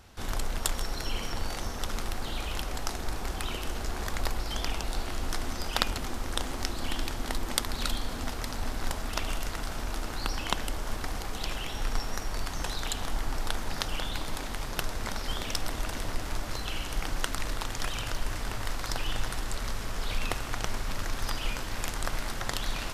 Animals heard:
Black-throated Green Warbler, Red-eyed Vireo